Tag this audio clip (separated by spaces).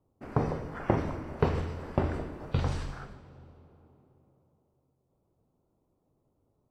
concrete footsteps walking foot steps walk feet